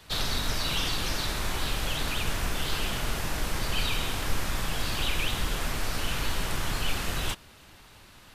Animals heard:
Ovenbird, Red-eyed Vireo